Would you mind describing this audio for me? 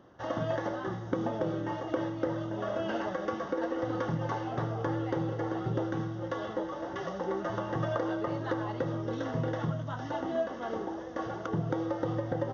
1 Theyam entering the shrine area
Drumming as the dancer is prepared
spirit, ritual